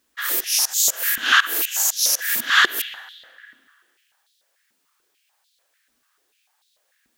robot sound, breath_bot